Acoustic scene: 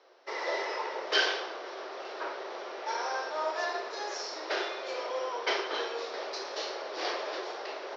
cafe